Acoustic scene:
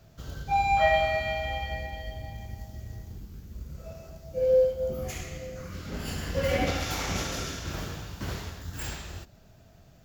elevator